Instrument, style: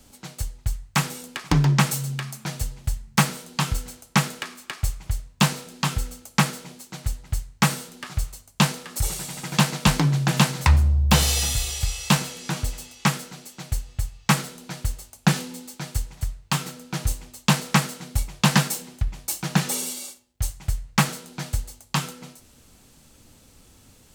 drum kit, latin